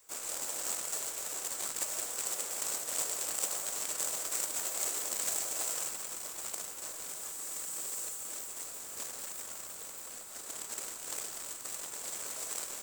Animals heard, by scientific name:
Leptophyes punctatissima